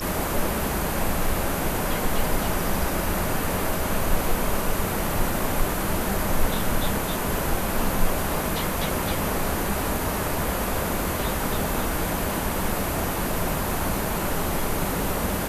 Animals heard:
Dark-eyed Junco